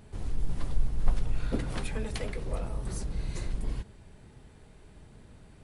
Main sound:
speech